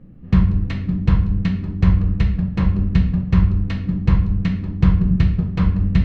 Loop with background synthetical voice and simple rhythm
loop, percussive